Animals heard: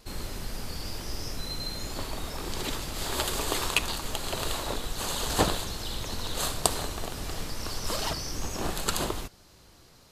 Black-throated Green Warbler, Northern Parula, Ovenbird, Winter Wren